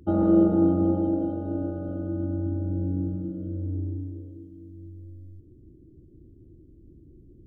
zen gong
a selection of sounds i made using various softsynths and vst plugins effects.
ambient, atmosphere, atmospheric, chilled, china, drone, meditate, meditation, mellow, road, scape, silk, softsynth, space, tibet